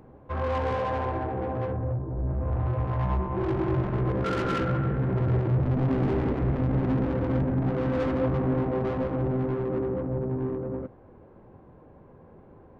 Distorted drone on C with rich overtones created in Reaktor 5 processed with iZotope's Trash. Watch you ears and speakers!